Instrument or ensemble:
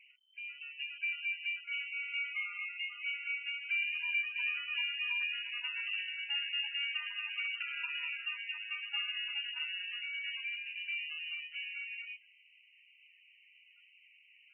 solo piano